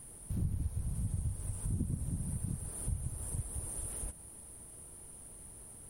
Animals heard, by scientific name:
Glaucopsaltria viridis